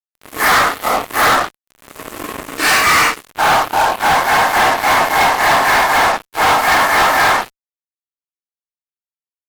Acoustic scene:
kitchen